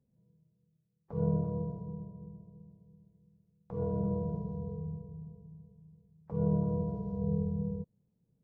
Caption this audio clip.
pad 009 deepspace hammered acoustics
deep pad sounds based on mallet sounds, physical modelling